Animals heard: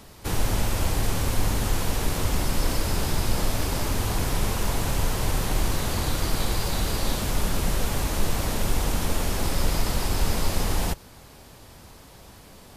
Brown Creeper, Dark-eyed Junco